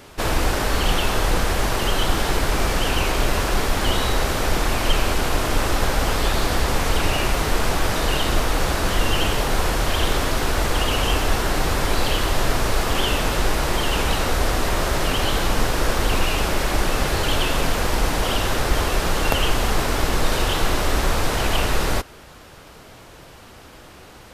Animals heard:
Red-eyed Vireo